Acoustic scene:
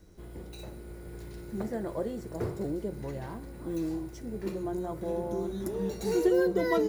restaurant